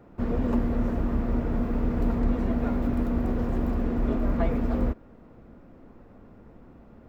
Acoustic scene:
bus